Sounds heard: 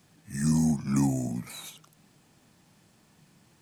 human voice